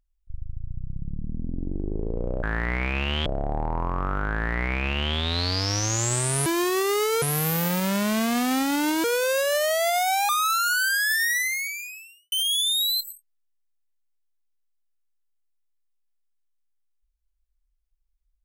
Riser Pitched 01b
Riser made with Massive in Reaper. Eight bars long.
edm, synth, dance, percussion, trance